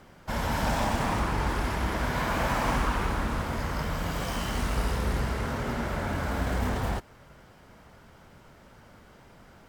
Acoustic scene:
street